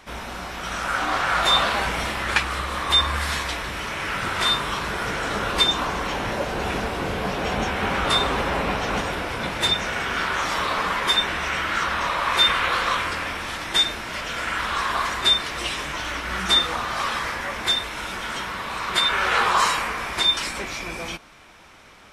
24.01.2011: about 19.00. inside the fast tramway number 12 between two tram stops. buzzing of engine, beeping of broken validating machine, clicks and scraps made by people. Poznan on Roosvelta street.
beeping, scraping, scrape, tramway, clicks, validating-machine, field-recording, people, inside